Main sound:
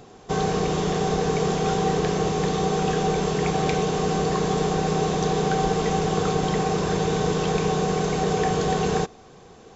pump